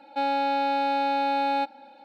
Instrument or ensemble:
accordion